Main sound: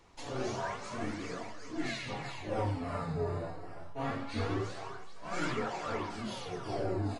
speech